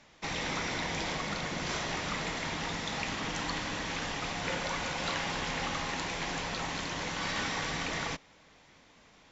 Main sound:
pump